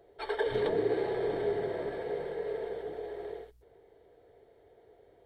Percussion kit and loops made with various baby toys recorded with 3 different condenser microphones and edited in Wavosaur.
electronic, fx, kit, percussion, toy